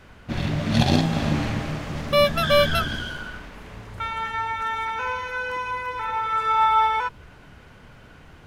sanic boy
steps, foot, horn, bike, sreech